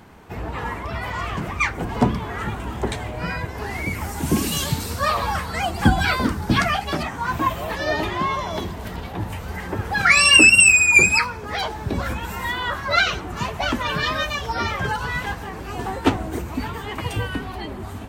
Kids Playing Sound Effect
Hello. Greeting. I went with my daughter in one park and recorded the sound of all children playing. Hope you will enjoy this sound in your project.
children, kid